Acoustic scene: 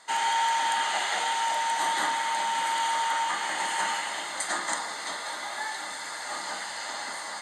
subway